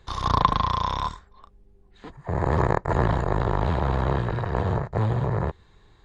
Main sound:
snoring